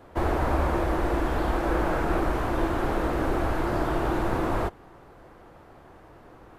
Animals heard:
Red-eyed Vireo